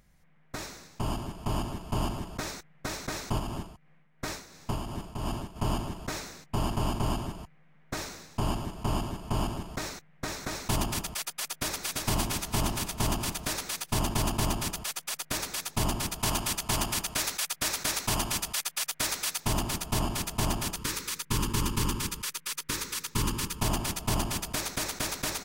Old drumsoudns, 16 bars, in 130-bpm, retro tapesound.
Simple spice for a breakbeat, techno or electro project.